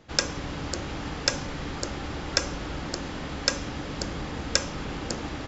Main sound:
valve